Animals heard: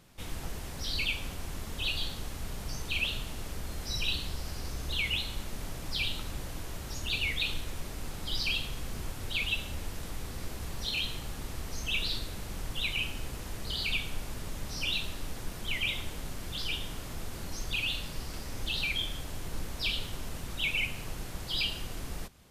Black-throated Blue Warbler, Red-eyed Vireo